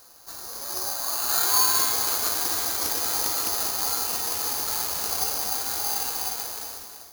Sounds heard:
crowd, human group actions